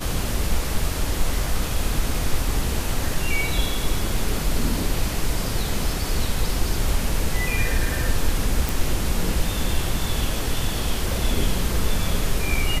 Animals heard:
Blue Jay, Common Yellowthroat, Wood Thrush